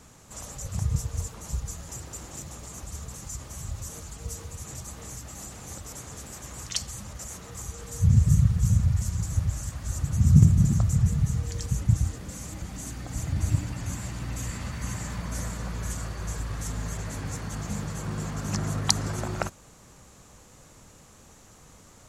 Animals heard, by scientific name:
Tettigettalna mariae